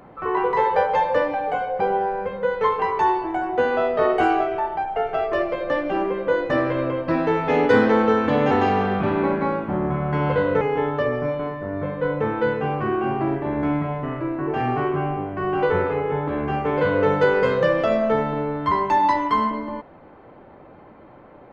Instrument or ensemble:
solo piano